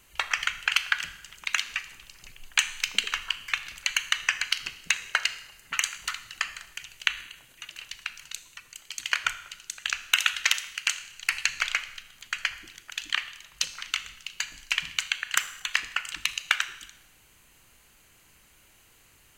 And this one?
Hydrophone at boatramp 2
The sound of marine snapping shrimp in the ocean at an Australian boat-ramp. This uses a home made hydrophone, see comments.
boat-ramp, crackle, field-recording, hydrophone, marine, snapping-shrimp, stereo, underwater